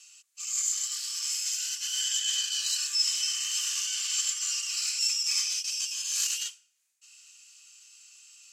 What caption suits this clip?
Fork scraping metal sound, like nails scraping sound